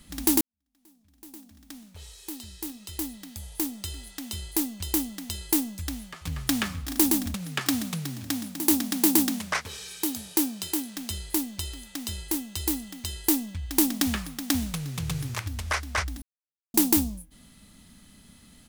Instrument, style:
drum kit, afrocuban